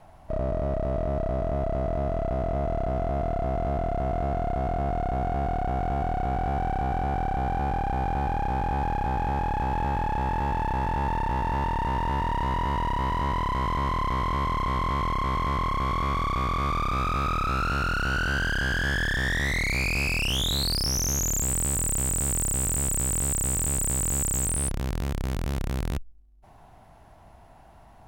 DIY SYNTH DEMO 1
Some clips of my diy analog synth on the build
adsr, analog, components, discrete, electronic, envelope, hardware, homemade, music, synthesizer, vca, vcf, vco